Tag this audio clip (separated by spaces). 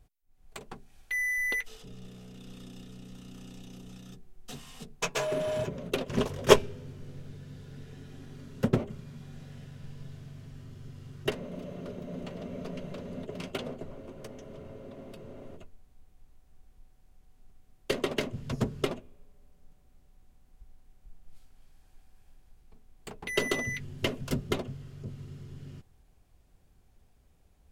printer copier fax electronic machine computer